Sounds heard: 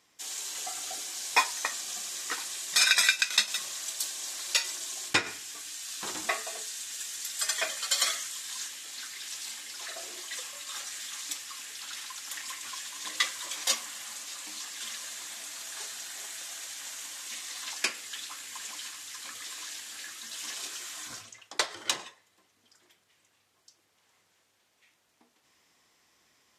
cutlery dishes, running water